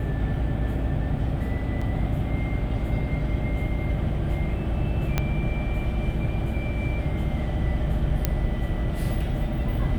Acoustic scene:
bus